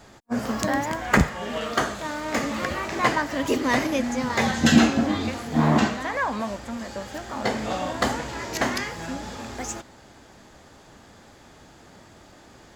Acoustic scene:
cafe